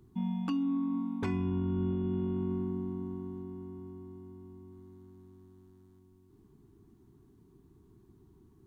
Increasing intro for an announcement with chord in the end. Recorded with Yamaha PF-1000 and Zoom H5, edited with Audacity.
airport, announcement, automated, beginning, gong, intro, platform, railway, station, tannoy, train